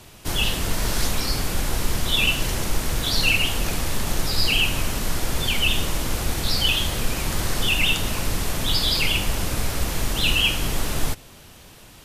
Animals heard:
Red-eyed Vireo